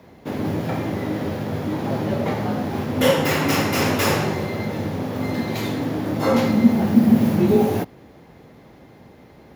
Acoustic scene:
restaurant